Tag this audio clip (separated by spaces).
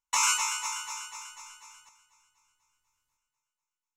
scifi science